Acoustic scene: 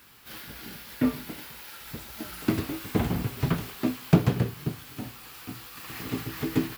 kitchen